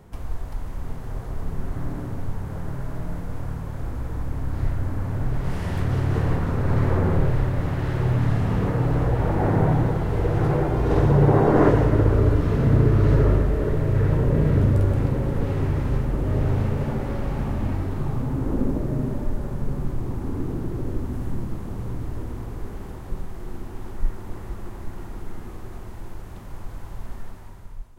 a brief encounter with a B17 Flying Fortress 'Sally B' as she flew over Belfast on the 14 Sept. 2013. General background noises include dogs barking, children playing in the distance and a garden strimmer being used nearby. Minor trim and fade at either end and normalized/exported with audacity. I have a couple more shorter clips that I will upload...